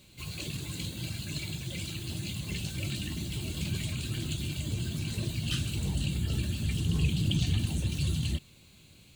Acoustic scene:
park